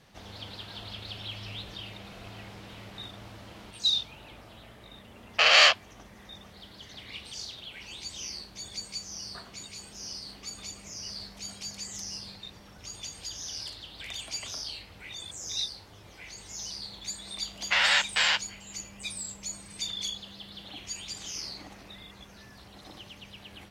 Kottarainen, pesä, pönttö / Starling warning at the nesting box, birdhouse, wings, nails hitting the box, nestlings chirping faintly, other birds and distant traffic (Sturnus vulgaris)
Kottarainen ääntelee, varoittaa pesällä, siivet, pyrähdyksiä, kynnet osuvat pönttöön, poikasten ääniä. Lähiääni. Taustalla muita lintuja ja kaukaista liikennettä. (Sturnus vulgaris).
Paikka/Place: Suomi / Finland / Vihti
Aika/Date: 10.06.1968
Bird, Birdhouse, Birds, Feed, Field-Recording, Finland, Finnish-Broadcasting-Company, Kottarainen, Linnut, Lintu, Nest-box, Ruokinta, Ruokkia, Soundfx, Starling, Suomi, Tehosteet, Varoitus, Warn, Warning, Yle, Yleisradio